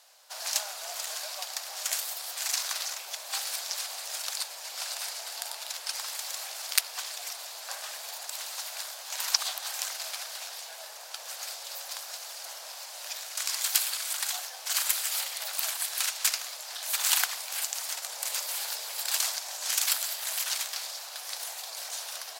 outdoors ambient windy wind leaves rustle 2
ambient, leaves, outdoors, rustle, wind, windy